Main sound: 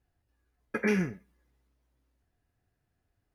throat clearing